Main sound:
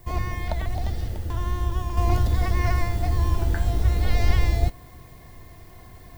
mosquito